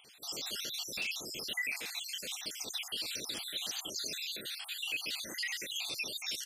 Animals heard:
American Robin, Indigo Bunting, Ovenbird, Red-eyed Vireo